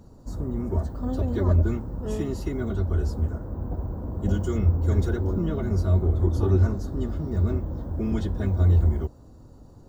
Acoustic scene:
car